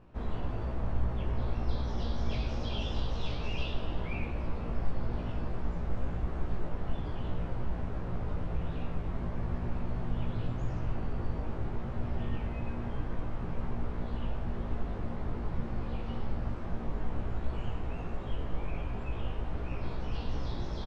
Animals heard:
Black-capped Chickadee, Black-throated Green Warbler, Blackburnian Warbler, Ovenbird, Red-eyed Vireo, Scarlet Tanager